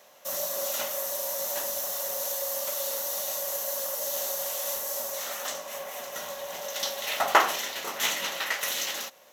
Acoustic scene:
restroom